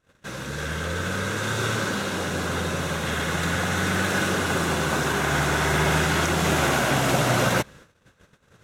Land Rover on muddy road and water